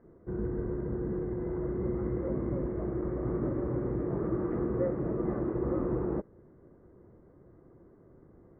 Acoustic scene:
subway